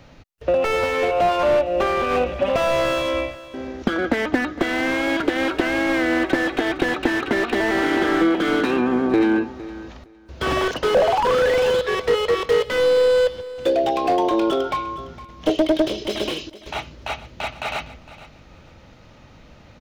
Children's Toy Musical Samples
Samples of children's toys playing different music. 4 Piano, 3 Guitars, 2 Vocals, childlike synths and celestas, and a various other drum beats in different styles.
banjo, celesta, children, guitar, kalimba, kid, low-quality, music, piano, riff, sample, sax, steel, synth, toy, violin, vocals